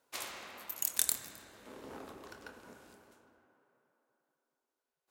Dropped, crushed egg shells. Processed with a little reverb and delay. Very low levels!
crackle, crunch, crush, drop, eggshell, ice, splinter